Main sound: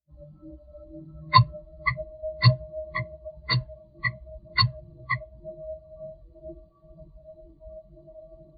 valve